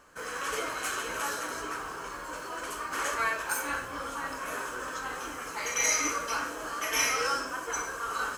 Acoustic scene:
cafe